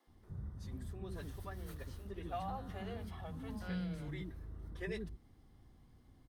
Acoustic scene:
car